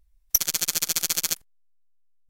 A short electronic noise loosely based on insects.